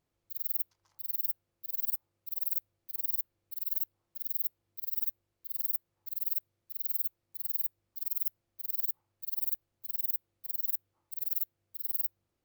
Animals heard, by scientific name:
Platycleis sabulosa